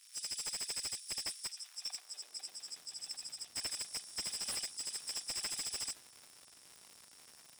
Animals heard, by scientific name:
Decticus albifrons